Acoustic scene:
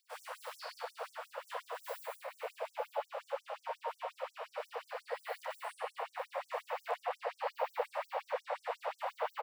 subway station